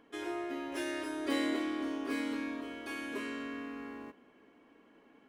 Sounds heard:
harp, musical instrument, music